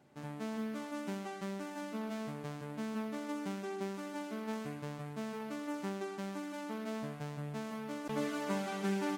OB-8 arpeggio sample #1. It is 3:54 minutes long. There are 12 variations throughout the sample. Recording path: Oberheim OB-8 to a Mackie 1604 to a TASCAM DA-30 MkII. Outboard gear: Lexicon LXP-1. The sample starts with a base version (no effects). Variations are mostly patch changes on the LXP-1. A few variations are changes in the arpeggio itself. Originally recorded in 1996. My plan was to create a large sample library based entirely on the OB-8. Audio editing software was expensive and (really) not very good. At that time the project was abandoned. I still may clean up these samples a create a true loop enabled library (REX, ACID, etc.). I am uploading four out of the eleven original OB-8 samples.
arpeggio, ob-8, oberheim, synthesizer